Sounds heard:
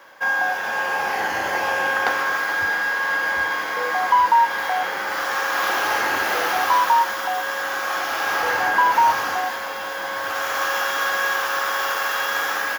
phone ringing, vacuum cleaner